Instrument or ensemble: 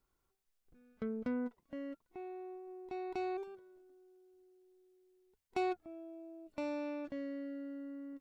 acoustic guitar